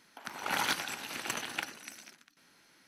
Forge - Adding coal short
Coal being added to the forge using a shovel, short.
work, metalwork, blacksmith, 3beat, one-shot, tools, crafts, coal, labor, furnace, field-recording, forge, 80bpm, fireplace